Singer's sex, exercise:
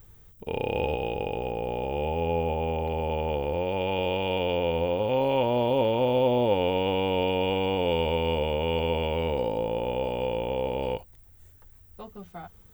male, arpeggios